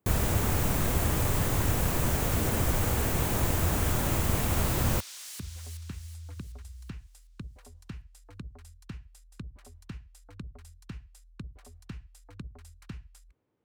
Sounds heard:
bass drum, drum, percussion, musical instrument, music